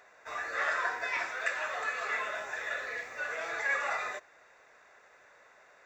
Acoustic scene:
crowded indoor